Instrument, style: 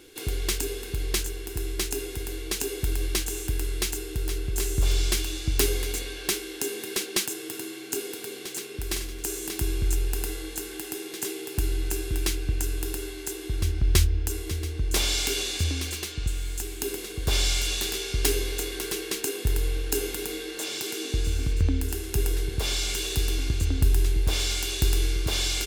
drum kit, jazz